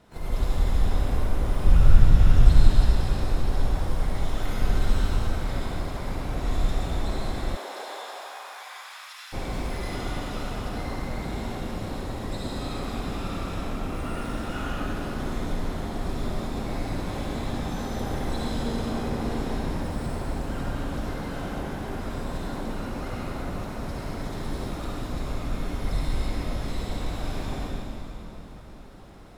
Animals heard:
American Crow, Brown-headed Cowbird, Red-winged Blackbird, unidentified bird